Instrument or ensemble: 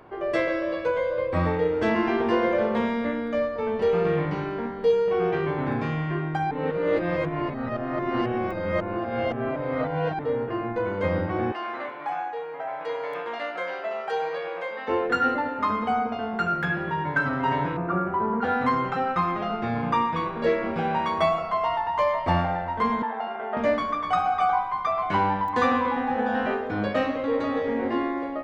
solo piano